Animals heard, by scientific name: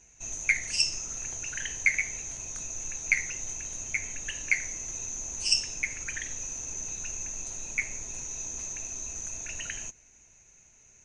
Dendropsophus minutus, Leptodactylus podicipinus, Pithecopus azureus